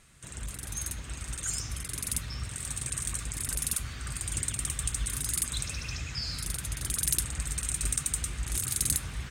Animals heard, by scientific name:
Platypedia minor